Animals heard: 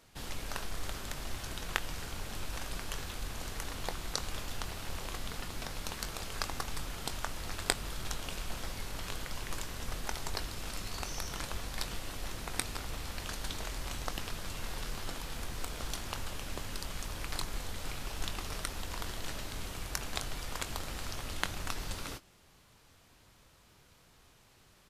Black-throated Green Warbler